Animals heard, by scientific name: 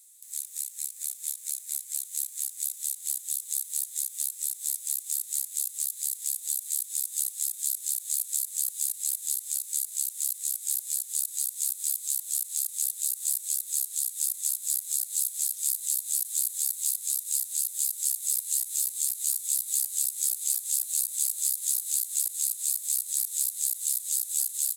Chorthippus vagans